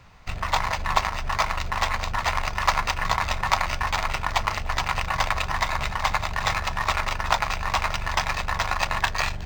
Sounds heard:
rattle